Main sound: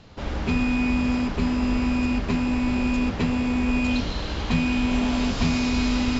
slide rail